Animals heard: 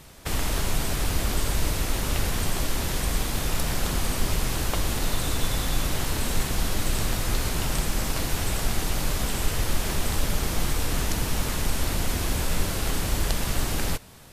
Winter Wren